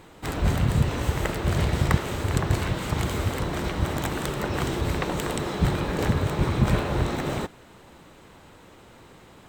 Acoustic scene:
subway station